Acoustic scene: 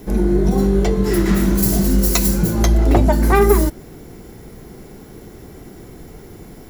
restaurant